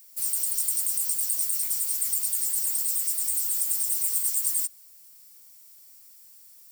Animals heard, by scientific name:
Decticus albifrons